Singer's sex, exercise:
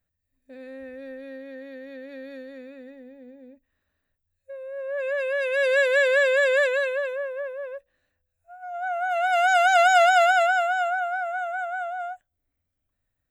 female, long tones